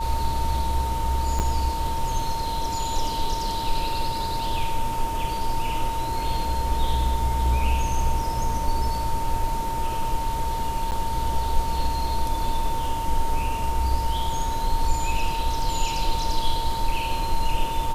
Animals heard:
Black-capped Chickadee, Brown Creeper, Eastern Wood pewee, Ovenbird, Pine Warbler, Scarlet Tanager